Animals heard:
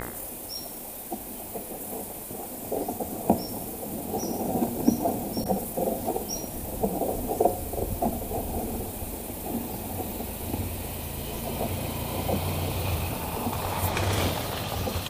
Cinnamon-chested Bee-eater